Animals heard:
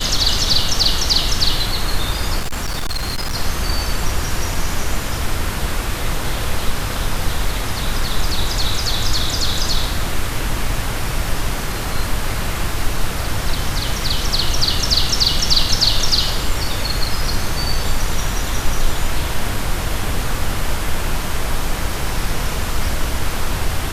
Ovenbird, Winter Wren